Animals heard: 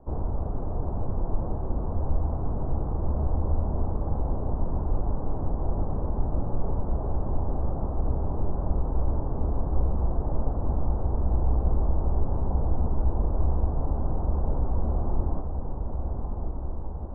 Ovenbird, Red-eyed Vireo